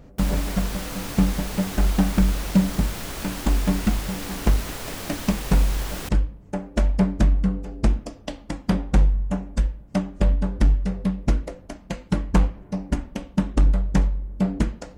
Djembe Improvs Jan 2019
A djembe played by myself improvisationally. Sound has been modified by myself.